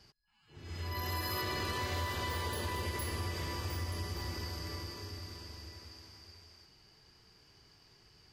cinematic intro
cinematic, intro, intros, logo, logos, opening, trailer, videos